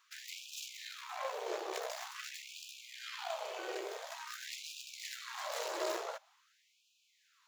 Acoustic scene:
crowded indoor